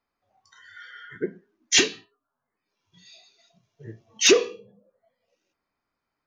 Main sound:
sneeze